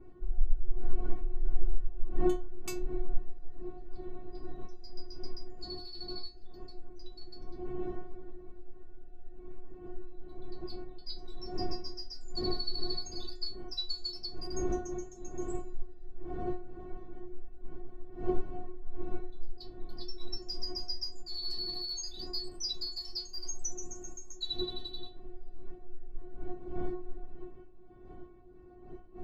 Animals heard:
Black-throated Blue Warbler, Dark-eyed Junco, Winter Wren